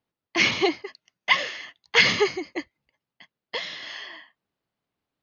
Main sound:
laughter